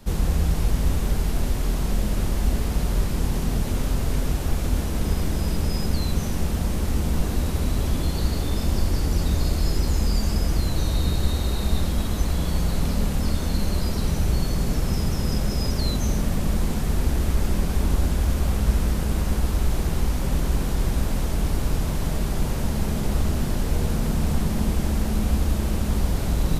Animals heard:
Black-and-white Warbler, Black-throated Green Warbler, Winter Wren